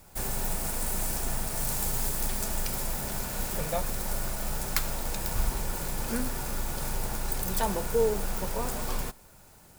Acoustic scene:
restaurant